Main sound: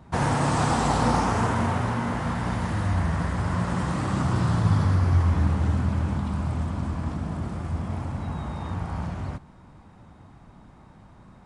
motorcycle